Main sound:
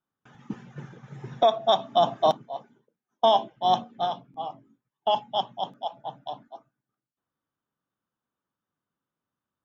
laughter